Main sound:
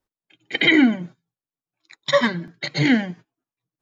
throat clearing